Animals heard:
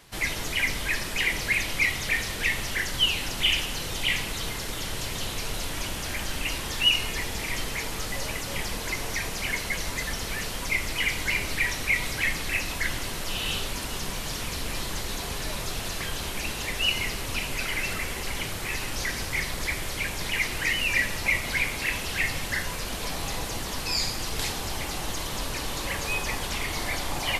Yellow-whiskered Greenbul